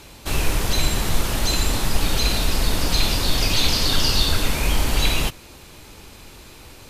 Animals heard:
American Robin, Ovenbird, Scarlet Tanager, Tufted Titmouse